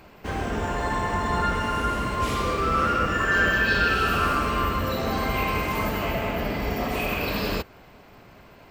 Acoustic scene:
subway station